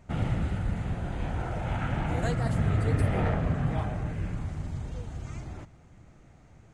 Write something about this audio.
Gripen flypast4
fast, Fly, past